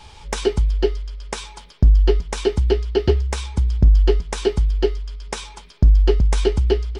120 Brettles Beat
It's four breaks back to back. I've applied an amplitube effect to it. The samples I used can be found here:
This was posted for the mini dare continuum 4 challenge which can be found here: